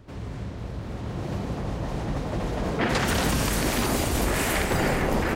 Train destruction
bang, burst, crash, destruction, explode, fall, flame, inferno, smash, train